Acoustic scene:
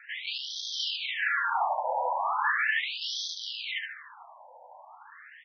crowded indoor